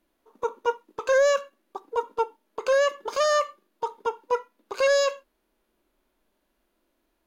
chicken clucking
Cartoonish chicken sounds.